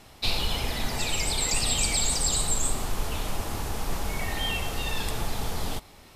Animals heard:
Black-and-white Warbler, Blue Jay, Ovenbird, Rose-breasted Grosbeak, Wood Thrush